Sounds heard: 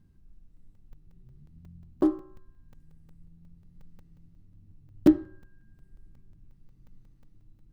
sink (filling or washing), domestic sounds and home sounds